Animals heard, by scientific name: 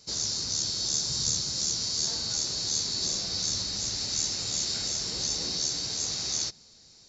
Megatibicen pronotalis